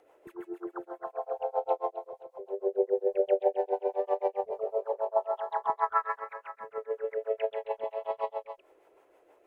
Created with a miniKorg for the Dutch Holly song Outlaw (Makin' the Scene)
arp, rhythmic, loop, psychedelic, ambient, synth